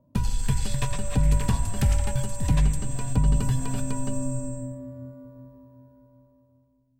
Irridesen Guitar Books Style
ambient, glitch, idm, irene, irried, jeffrey, spaces